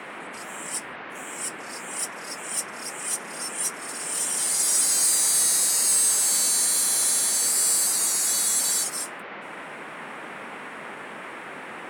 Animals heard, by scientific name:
Acanthoventris drewseni